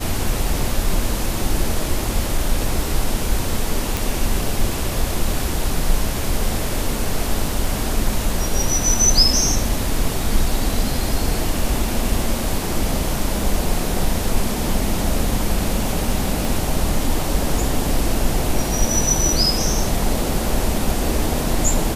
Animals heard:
Black-throated Green Warbler, Yellow-rumped Warbler